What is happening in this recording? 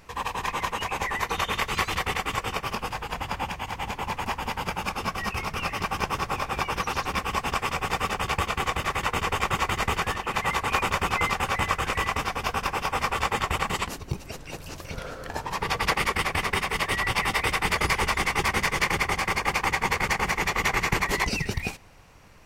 Dog panting 20090425T1417
After a walk with my labrador retriever, Atlas, in the April sun we sat down in my garden. Atlas panted and I recorded the sound... You hear some birds in the garden as well.